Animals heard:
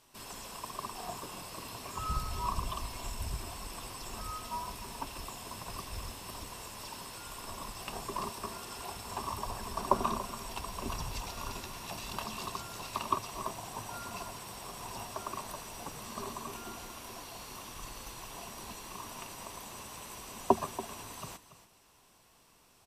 Tropical Boubou